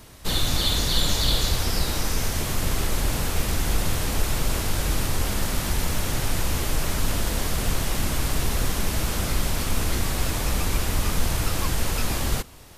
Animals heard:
Black-throated Blue Warbler, Ovenbird